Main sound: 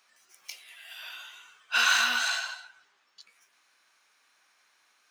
sigh